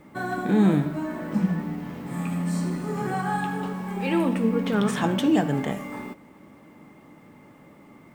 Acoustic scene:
cafe